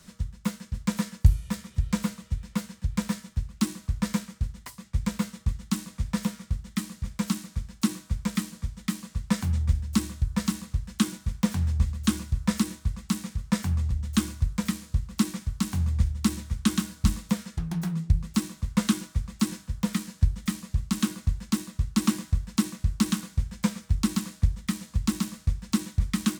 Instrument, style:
drum kit, country